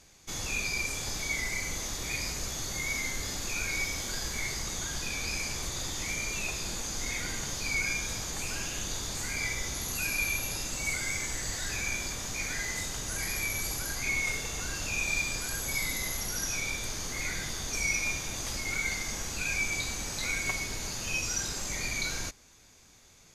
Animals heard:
Amazonian Barred-Woodcreeper, Amazonian Motmot, Dull-capped Attila, White-necked Thrush